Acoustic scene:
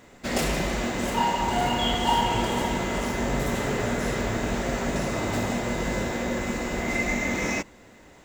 subway station